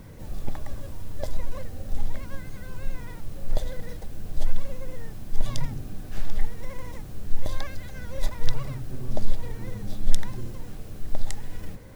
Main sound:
mosquito